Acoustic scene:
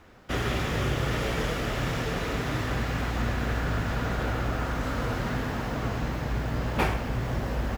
cafe